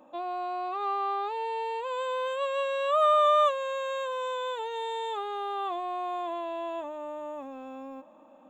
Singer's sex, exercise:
female, scales